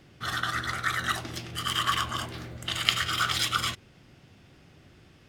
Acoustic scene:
restroom